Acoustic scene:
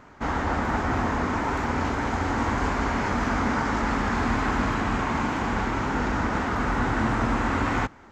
street